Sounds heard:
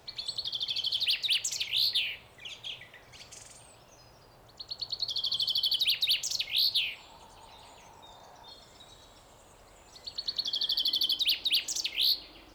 bird, wild animals, animal